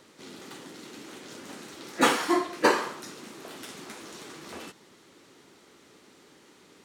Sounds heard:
cough, respiratory sounds